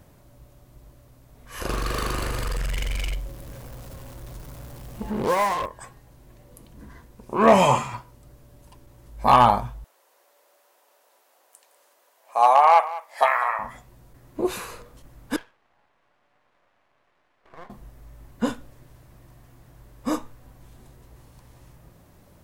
Sonidos de quejidos, cansancio, esfuerzo y demas
various sounds made after running or lifting something heavy o feeling releived
breath-out, panth, tired